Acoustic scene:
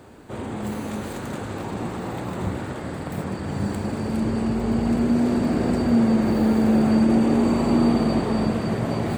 street